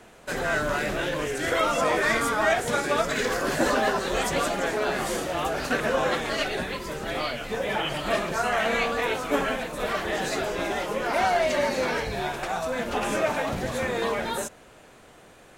b and m crowd
I recorded some local bands at someones house, this is the crowd after the last band played. Recorded with AT4021 mics in XY into a modified Marantz PMD661.
crowd, people, field-recording, inside, ambient, indoors